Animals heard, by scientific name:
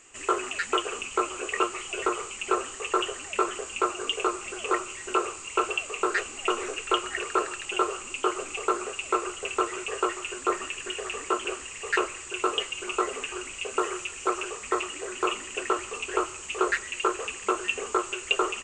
Boana bischoffi, Boana faber, Leptodactylus latrans, Physalaemus cuvieri, Sphaenorhynchus surdus